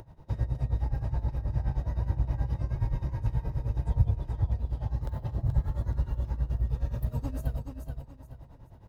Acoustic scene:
car